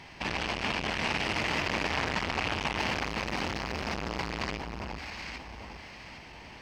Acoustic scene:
street